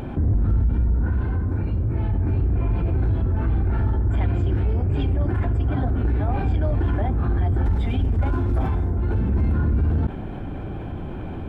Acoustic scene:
car